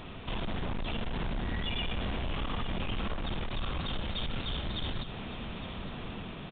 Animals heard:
American Crow, Ovenbird, Red-eyed Vireo, Wood Thrush